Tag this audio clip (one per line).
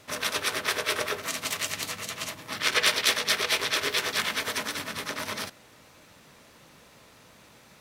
Bathroom
Toilet
Toothbrush
Toothpaste
Tooth
Teeth
Dental
Restroom